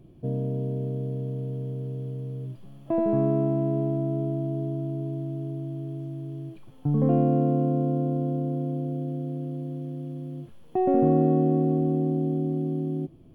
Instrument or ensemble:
electric guitar